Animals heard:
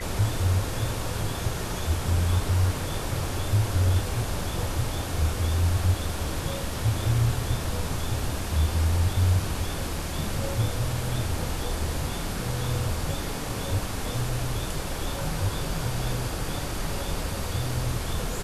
Chestnut-capped Brushfinch